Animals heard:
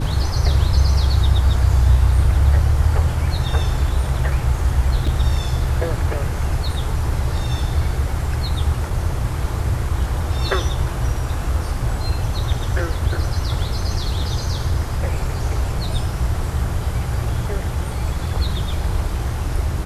American Goldfinch, Blue Jay, Common Yellowthroat